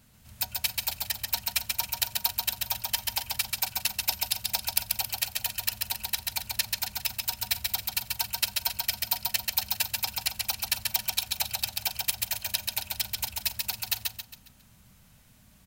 Munakello, veto, tikitys, soitto / Egg timer, wind up, ticking, ringing, a close sound (Junghans)
Mekaaninen munakello, vedetään käyntiin vieteristä, käyntiä, soitto. Lähiääni. (Junghans).
Paikka/Place: Suomi / Finland / Nummela
Aika/Date: 23.05.1992
Field-recording, Mechanical